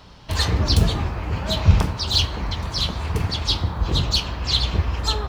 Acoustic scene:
park